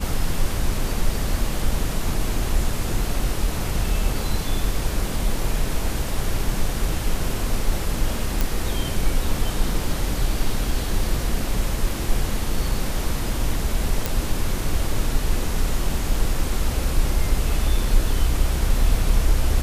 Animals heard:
Hermit Thrush, Ovenbird